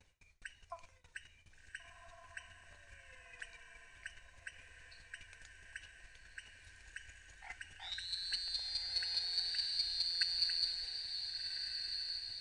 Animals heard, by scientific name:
Boana raniceps, Dendropsophus nanus, Elachistocleis matogrosso, Leptodactylus podicipinus, Physalaemus albonotatus, Physalaemus nattereri